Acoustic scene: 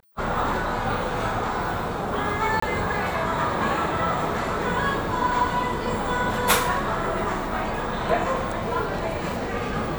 cafe